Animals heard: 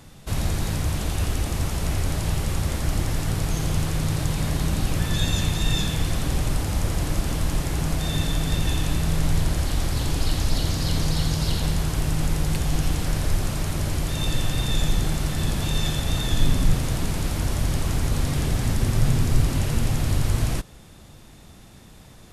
Blue Jay, Ovenbird